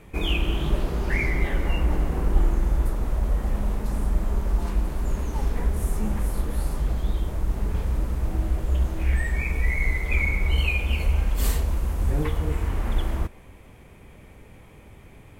A summer day on my balcony with my neighbor singing some tunes in the background. Recorded in Munich 2013 using Roland R-05